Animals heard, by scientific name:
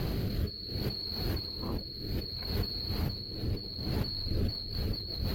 Gryllus bimaculatus